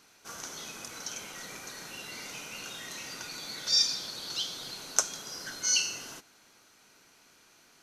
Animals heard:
Hawaii Akepa, Hawaii Creeper, Iiwi, Red-billed Leiothrix